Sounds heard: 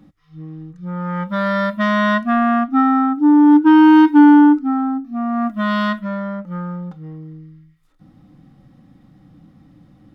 wind instrument and woodwind instrument, musical instrument, music